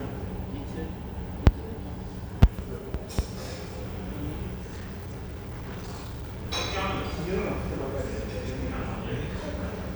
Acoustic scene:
cafe